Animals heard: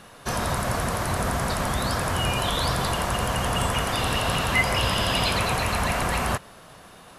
Northern Cardinal